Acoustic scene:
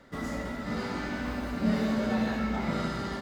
crowded indoor